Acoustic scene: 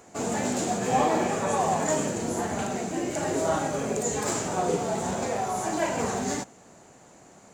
cafe